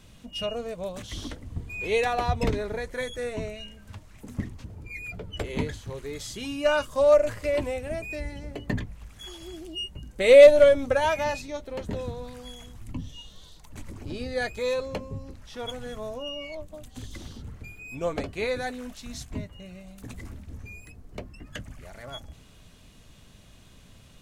Recording made while rowing in a Little boat with family and friends. M-Audio Microtrack with it's own mic.